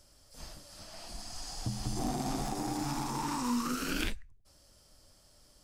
Venting Balloon
Venting from a balloon held against mouth. Recorded with Rode NT5.
balloon, build-up, fx, mouth, rubber, stretch, unprocessed, venting, whoosh